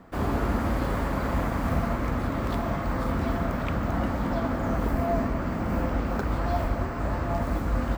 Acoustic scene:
residential area